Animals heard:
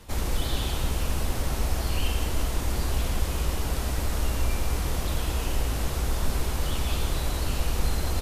Hermit Thrush, Red-eyed Vireo, Winter Wren